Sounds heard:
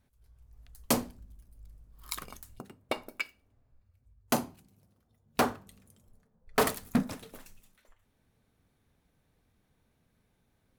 wood